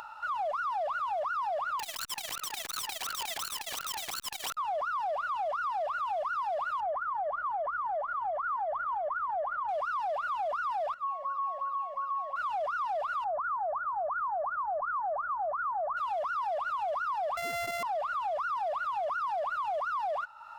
A looping siren sound for any use.
loop, sfx, siren